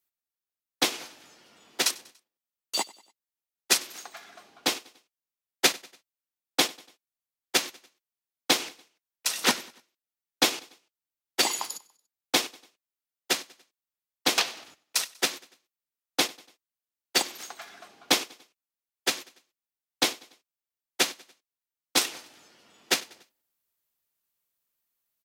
Loop at 125 beats per minute of electronic samples that can be used as snare drum. Each sound in the pattern is slightly different from the others.